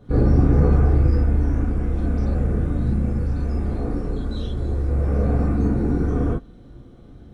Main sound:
helicopter